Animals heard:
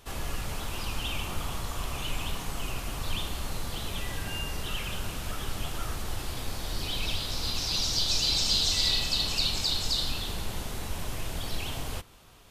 American Crow, American Robin, Ovenbird, Wood Thrush